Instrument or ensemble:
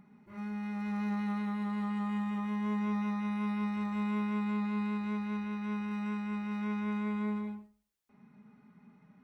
cello